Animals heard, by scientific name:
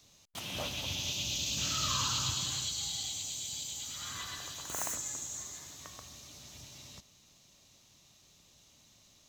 Neotibicen tibicen